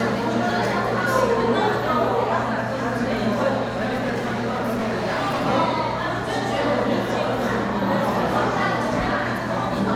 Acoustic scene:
crowded indoor